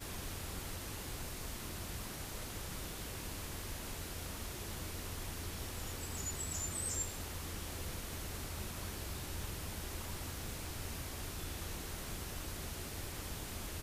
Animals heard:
Blackburnian Warbler, Blue-headed Vireo